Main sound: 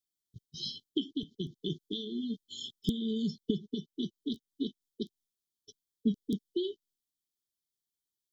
laughter